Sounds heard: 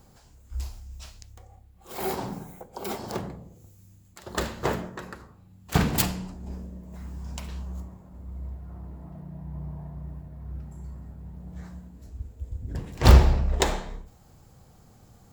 footsteps, window open close